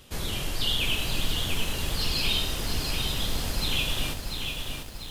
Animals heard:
Dark-eyed Junco, Red-eyed Vireo